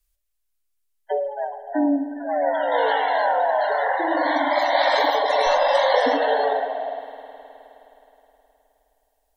Wire-o-tron3
Some noises made by stretching 25 ft of steel wire between two chairs and striking, scraping, etc.
alien, cartoon, effects, fx, laser, sound-effects, sound-fx, space, star-trek